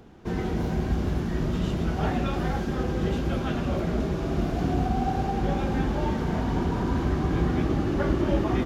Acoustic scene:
subway